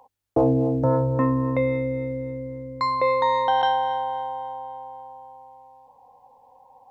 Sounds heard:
keyboard (musical), musical instrument, music